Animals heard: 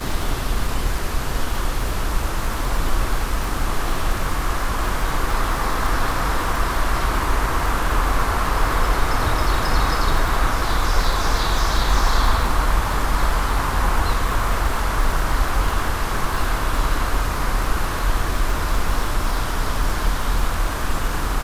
Ovenbird